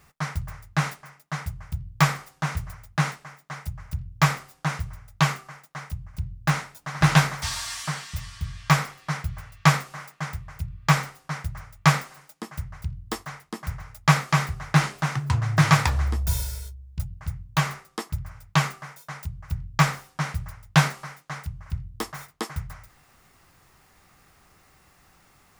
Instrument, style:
drum kit, latin